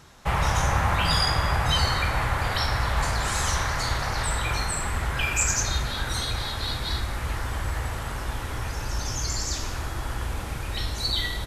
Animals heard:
Black-capped Chickadee, Chestnut-sided Warbler, Gray Catbird